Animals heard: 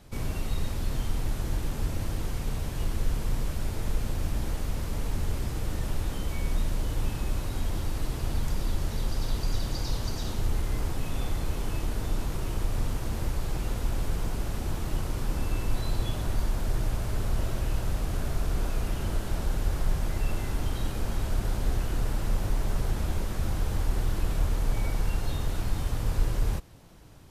Hermit Thrush, Ovenbird, Red-eyed Vireo